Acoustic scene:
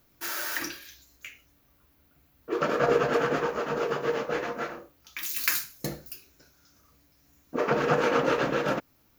restroom